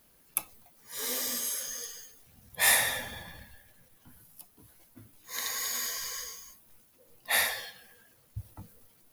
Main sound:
sigh